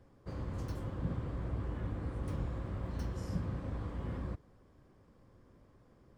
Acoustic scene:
bus